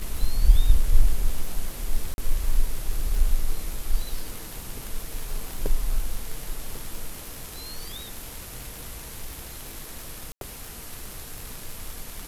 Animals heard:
Hawaii Amakihi